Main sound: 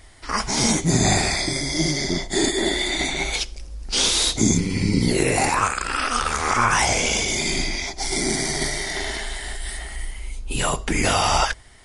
laughter